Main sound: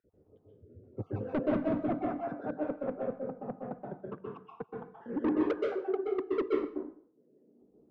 laughter